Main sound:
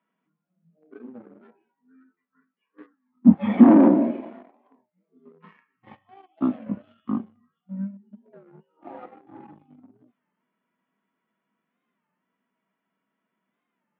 cough